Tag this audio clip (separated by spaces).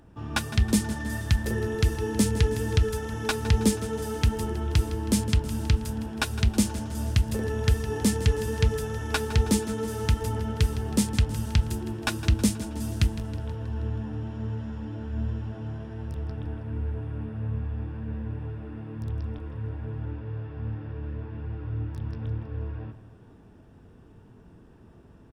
chillout cyber d e f love meh my-loss processed sci-fi Tin-flute type-beat Valentines-Day vocals